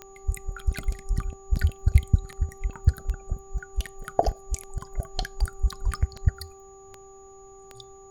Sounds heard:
fill (with liquid), liquid